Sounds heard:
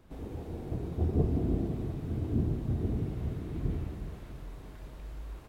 thunder, thunderstorm